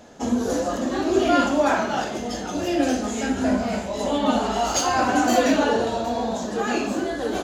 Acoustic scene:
restaurant